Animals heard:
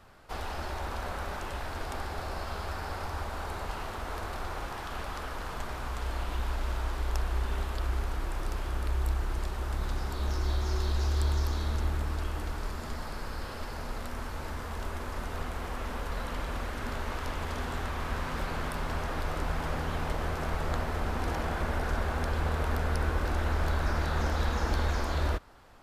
Ovenbird, Pine Warbler